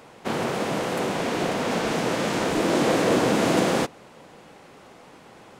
Winds of storm Eunice recorded in Essex, UK at around 11:00 on 18/02/2022. There is some wind noise across the microphones.
Recorded with a matched pair of sE Electronics SE8 Pencil Condenser Mics attached to a Zoom F6.
eunice, storm, wind